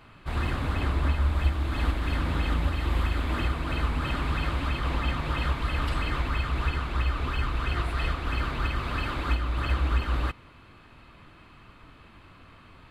Moorgate - Shop alarm going off
london, background-sound, general-noise, ambiance, field-recording, ambient